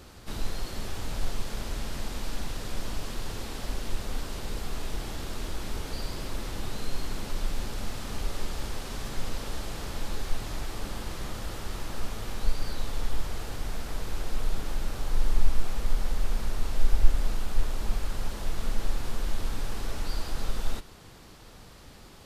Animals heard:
Eastern Wood pewee